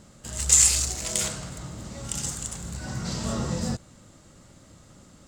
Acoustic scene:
restaurant